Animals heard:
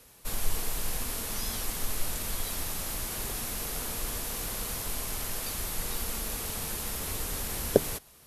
Hawaii Amakihi